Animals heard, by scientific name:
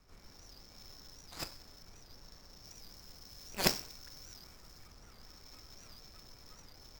Dendropsophus minutus